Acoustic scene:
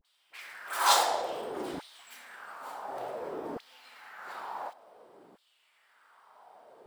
elevator